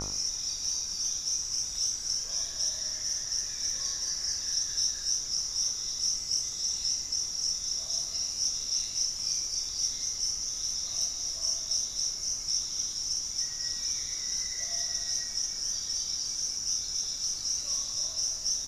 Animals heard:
Black-faced Antthrush, Buff-throated Woodcreeper, Piratic Flycatcher, unidentified bird